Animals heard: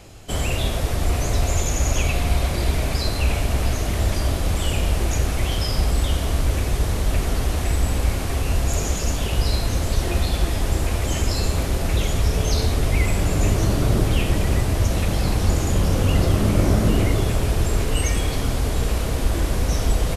Black-capped Chickadee, Gray Catbird